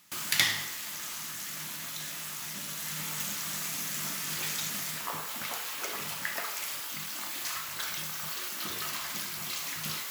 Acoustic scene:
restroom